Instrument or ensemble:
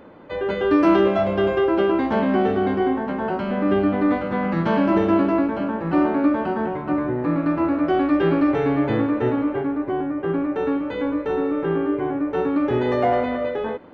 solo piano